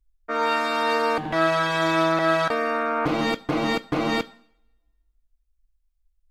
classic sample sliced
classic, slice